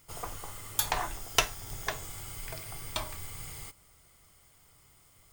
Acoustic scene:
kitchen